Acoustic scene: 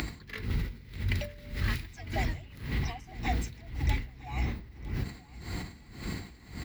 car